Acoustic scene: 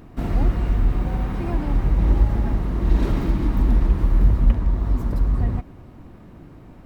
car